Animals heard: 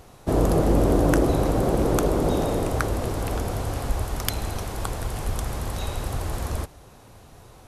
American Robin